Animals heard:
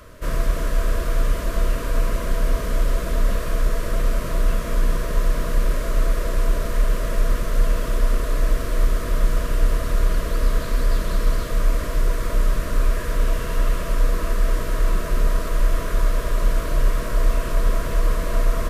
Common Yellowthroat, Red-winged Blackbird